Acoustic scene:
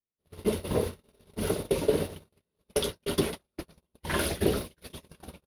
kitchen